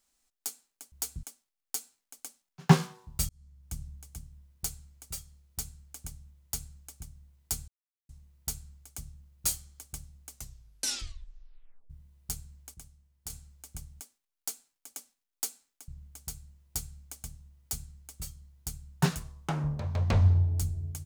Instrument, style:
drum kit, jazz